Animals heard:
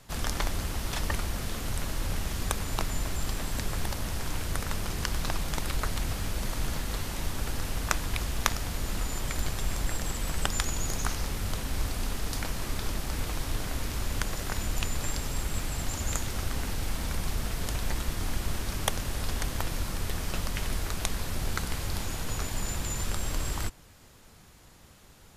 Golden-crowned Kinglet